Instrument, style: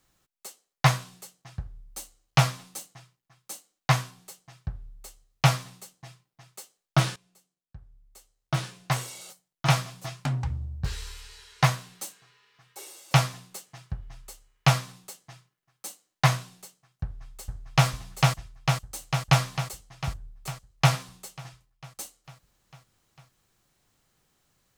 drum kit, country